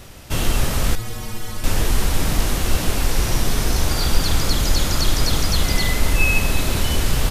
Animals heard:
Black-throated Green Warbler, Hermit Thrush, Ovenbird